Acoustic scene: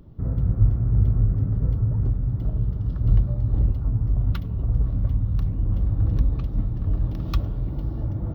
car